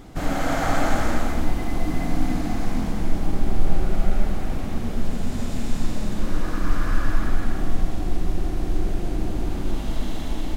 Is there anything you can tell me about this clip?
chilly hell
horror-effects, hell